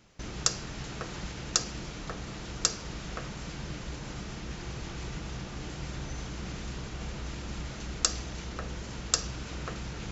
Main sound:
valve